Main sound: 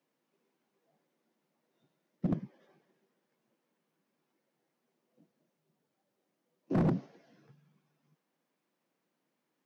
sigh